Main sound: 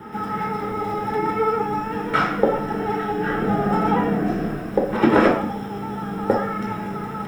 mosquito